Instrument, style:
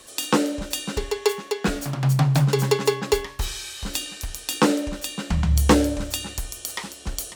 drum kit, latin